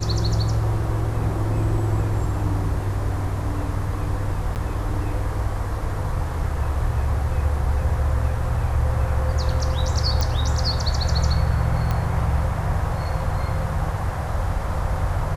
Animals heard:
American Goldfinch, Blue Jay